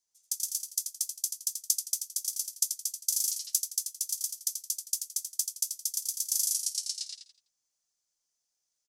tm0g Trap Hats
I made this pattern in ableton. Enjoy and use it in whatever.
130, hop